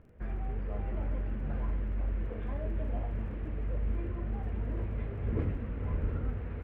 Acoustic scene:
bus